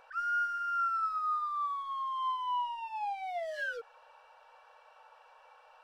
a classic sound used in cartoons for a falling object. Recorded with a stereo Zoom H1 Handy Recorder.
cartoon, pitch, whistle